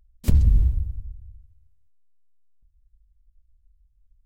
Pop down impact 1-2.Without attack(4lrs,mltprcssng)
Normal swish hit sound. Enjoy it. If it does not bother you, share links to your work where this sound was used.